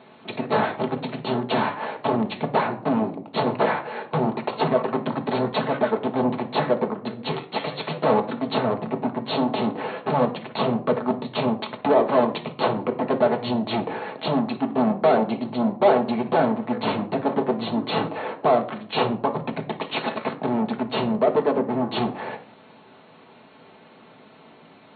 Vocal improvisation 1
Improvisation with my voice and mouth with pedal guitar Digitech RP100 FXs
beatbox, human